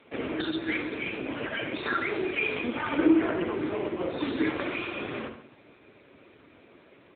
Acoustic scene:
subway station